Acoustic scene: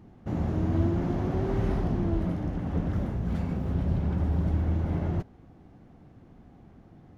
bus